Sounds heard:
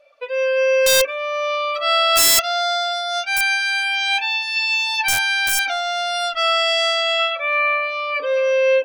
bowed string instrument, musical instrument, music